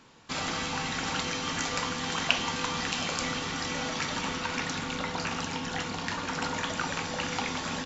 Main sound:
pump